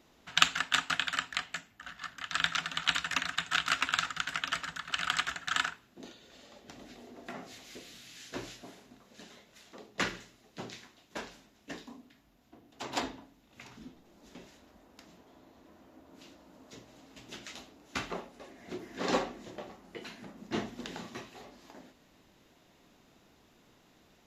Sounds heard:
door open close, footsteps, keyboard typing, window open close